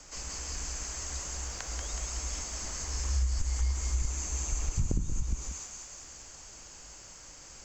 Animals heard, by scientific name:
Cicadatra atra